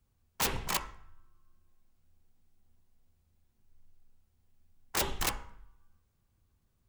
New plastic stamp, various stamping (slow, fast). Recorded mono with a directional microphone. Not processed.